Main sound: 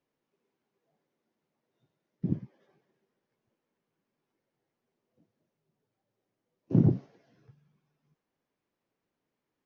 sigh